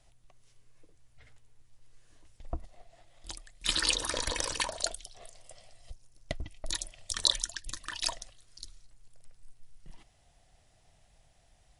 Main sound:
stream or river